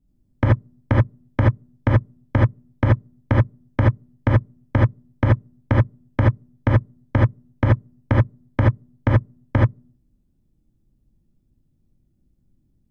Samsara ESD SnareDrum
house, techno